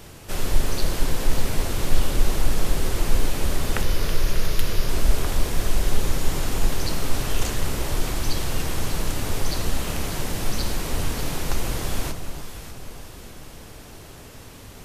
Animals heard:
Least Flycatcher